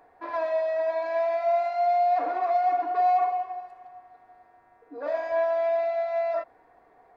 muezzin speaker nah
muezzin through speaker recorded in mirleft 2012
info from BACKLASH12:
"""this is called "azaan" the imaam of the masjid(mosque) recite it to let all know that it's time for Namaz"""
field-recording, muezzin, Namaz, mirleft, masjid, speaker, azaan